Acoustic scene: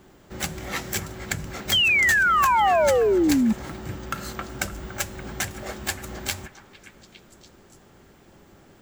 kitchen